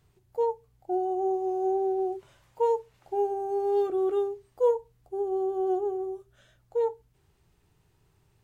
singing twinkle twinkle, Mr. moon
A female voice singing twinkle twinkle little star and Mr. Moon
voice, twinkle-twinkle-little-star, female, nursery-rhyme, singing, Mr-Moon